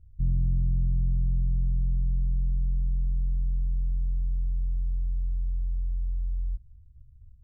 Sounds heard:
piano, keyboard (musical), musical instrument, music